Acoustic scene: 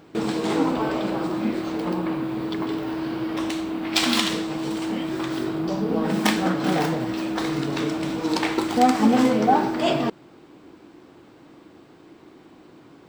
crowded indoor